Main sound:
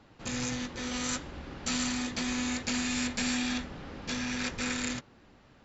slide rail